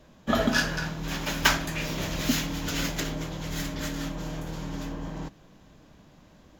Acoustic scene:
restroom